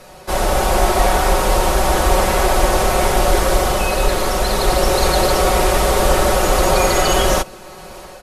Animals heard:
Common Yellowthroat, Song Sparrow